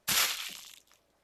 A splattering sound I made by quickly crumpling a piece of thin plastic that used to be wrapped around my donut :)
It's a very cool effect.
blood, liquid, plastic, sfx, smash, splat, splatter, violent